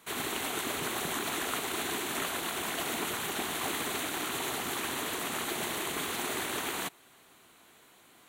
Murmuring, babbling, burbling and brawling brooks in the Black Forest, Germany.OKM binaurals with preamp into Marantz PMD 671.
water, forest, flowing, brook, creek